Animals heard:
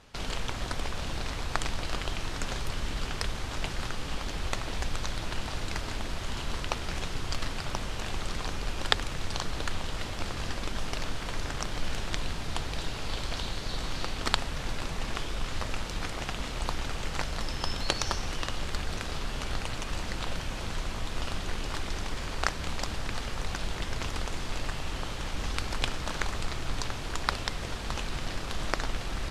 Black-throated Green Warbler, Ovenbird